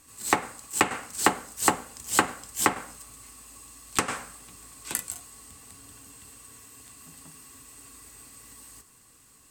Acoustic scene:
kitchen